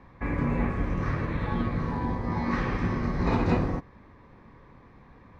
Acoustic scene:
elevator